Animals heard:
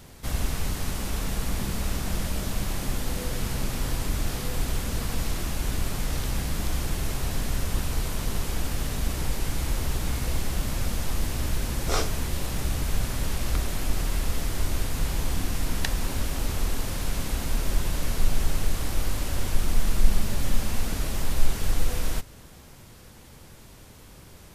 Mourning Dove